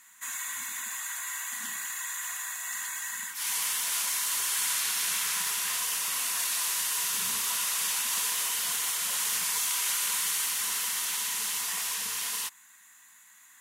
Public Bathroom Sink Faucet
Water turns on and hands are washed. Water runs slowly, then medium, then quickly from the tap as the hands are washed.
Bathroom, Faucet, Hands, Public, Sink, Wash, Water